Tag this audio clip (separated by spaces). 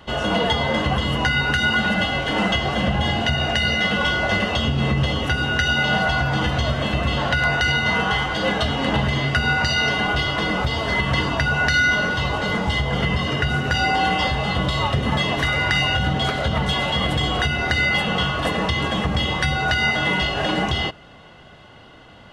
instrument asian recording japan field